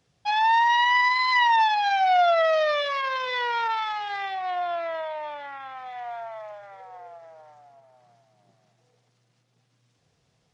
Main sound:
siren